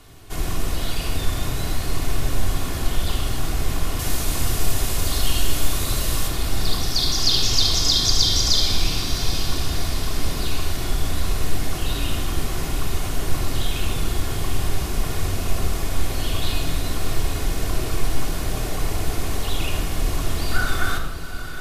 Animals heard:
American Crow, Eastern Wood pewee, Ovenbird, Red-eyed Vireo